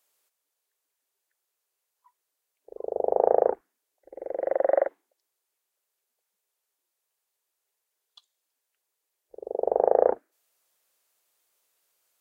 Frogs And Toads
A stereo field-recording of frogs (Rana temporaria) and toads (Bufo bufo) in a pond at the mating season. The lower pitched croaks are probably all frogs. The higher pitched qwarks are male toads (the females are mute) which have been grabbed by a frog or another male toad.Two Tawny Owls are also heard in the distance. Rode NT4 > FEL battery pre-amp > Zoom H2 line in.
field-recording, stereo, water, rana-temporaria, xy, toads, frogs, croak, bufo-bufo, qwark, splash, plop